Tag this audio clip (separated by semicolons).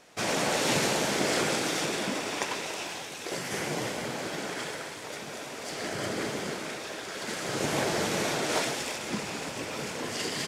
ocean; sea; seaside; tide; water